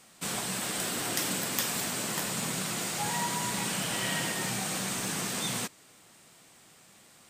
recorded on IPhone 4S on Tenayama Hiking Trail in Kagoshima City, Japan
cicada, birds, background, nature